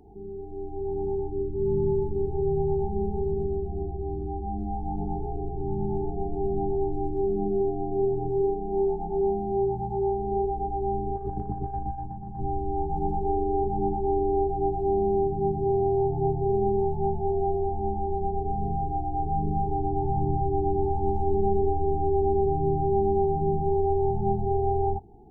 This sample is part of the "SineDrones" sample pack. 2 minutes of pure ambient sine wave. Resembling singing bowls, but these are purely synthetic.